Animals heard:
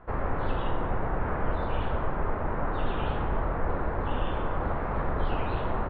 Black-throated Blue Warbler, Ovenbird, Red-eyed Vireo